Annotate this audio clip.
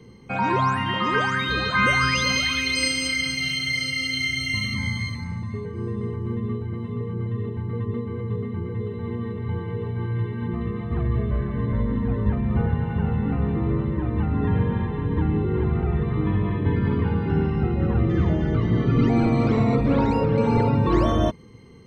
Soundscape Fairy 02
atmospheric, synth, fairytale